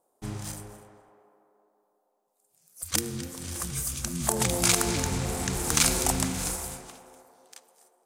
Abstract Musical / Melodic Cracking Texture
A musical / melodic cracking texture sound.
atmosphere, effect, glitch, background, soundtrack, ice, snow, atmo, synthesizer, sfx, cinematic, sci-fi, modular, film, ambiance, effects, drone, soundscape, specialeffects